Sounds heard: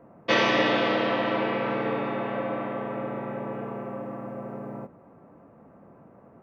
gong, percussion, musical instrument, music